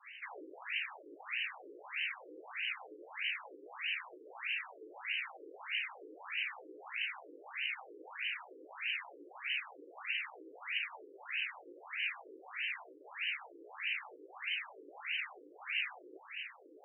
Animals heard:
Black-throated Green Warbler, Eastern Wood pewee, Winter Wren